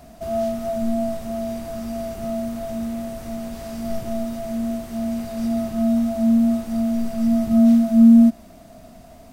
singing-bowl-leather02
Another recording of the same singing bowl played with the leather part of the mallet. While it gives a rather special bass sound, the leather part is supposed to be the handle of the mallet, so I'm not sure it's meant to be played this way, at least in a traditional sense.
thalamus-lab, harmonic, singing-bowl, tibetan-bowl, bowl